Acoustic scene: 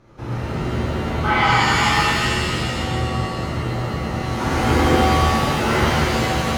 elevator